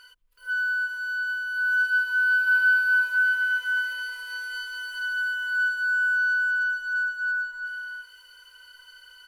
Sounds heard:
wind instrument and woodwind instrument, musical instrument, music